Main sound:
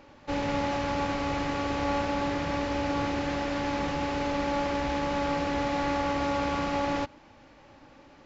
fan